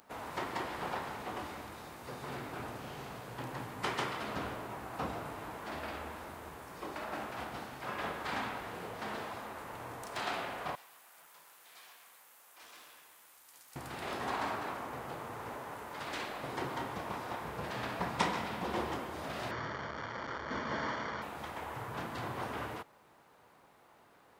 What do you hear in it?
under Leningradskiy bridge2
The roar of a bridge, when the cars drive over the bridge. Left river-side.
Recorded 2012-09-29 04:15 pm.